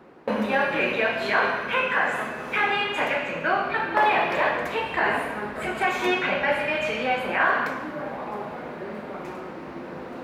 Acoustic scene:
subway station